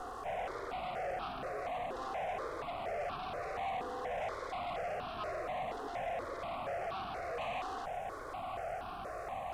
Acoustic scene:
crowded indoor